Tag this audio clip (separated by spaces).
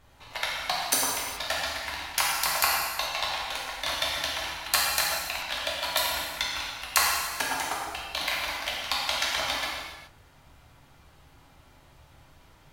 Keyboard Typing computer